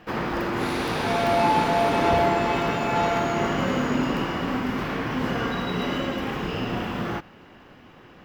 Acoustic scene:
subway station